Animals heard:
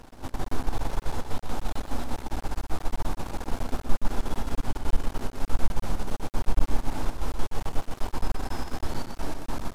Black-capped Chickadee, Black-throated Green Warbler, Ovenbird